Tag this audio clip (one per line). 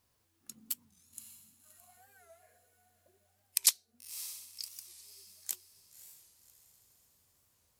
mechanism
metal
thunk
clink
lever
chunk
mechanical
gear